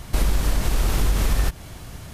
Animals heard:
Hermit Thrush